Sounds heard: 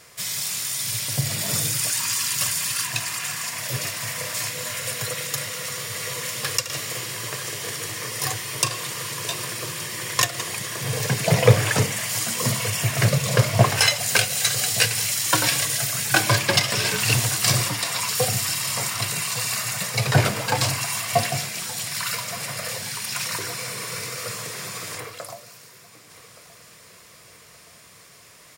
cutlery dishes, running water